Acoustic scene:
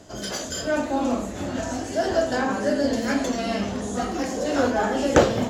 restaurant